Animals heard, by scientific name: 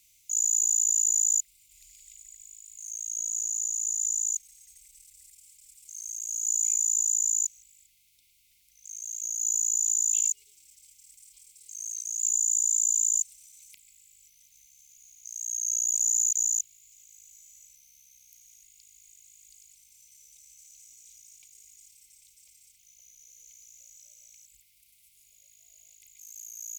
Pteronemobius heydenii